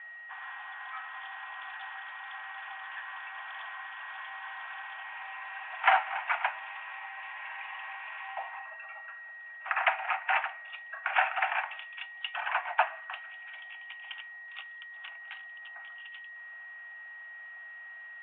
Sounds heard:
cutlery dishes, running water